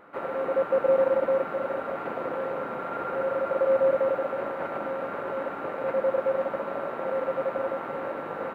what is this
Various recordings of different data transmissions over shortwave or HF radio frequencies.
radio, drone, shortwave